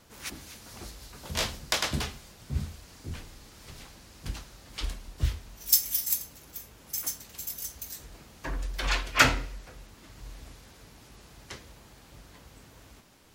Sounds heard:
door open close, footsteps, keychain